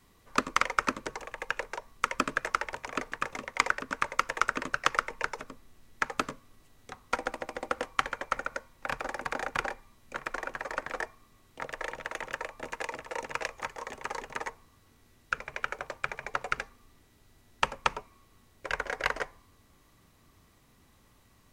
Keyboard Typing Sounds
Typing sounds from a LANE telecommunications 700 System keyboard. It uses ALPS SKCCBJ switches.
keyboard, keystroke, typing